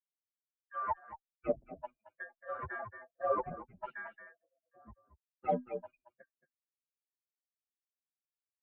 DestructoPerk4 LC 120bpm
Distorted Percussion Loop
distorted, loop, percussion